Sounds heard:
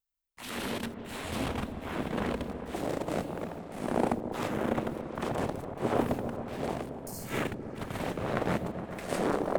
walk and footsteps